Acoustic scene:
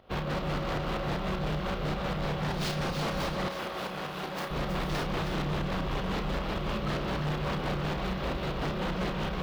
elevator